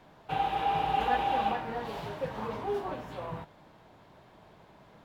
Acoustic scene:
cafe